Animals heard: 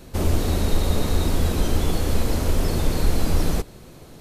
Winter Wren